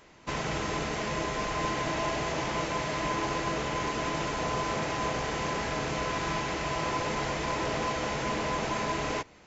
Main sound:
fan